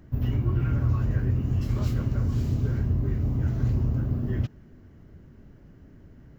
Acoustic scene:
bus